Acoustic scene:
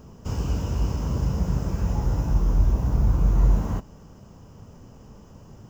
residential area